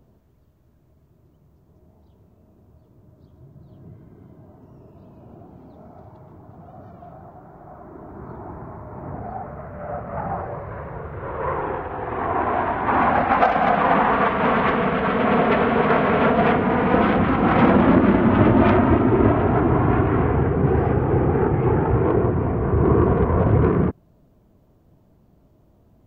Slow-Jet-Flover
4 F-35 jets flying 1,000 feet above a suburb. The jets are moving at about 400mph. This was captured during Utah's Covid-19 statewide flyover.
Flight, Jets, Jet, stereo, Plane, F-35, Aircraft